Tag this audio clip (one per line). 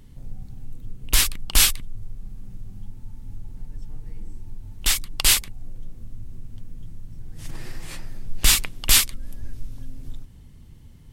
espirrar
perfume
sprey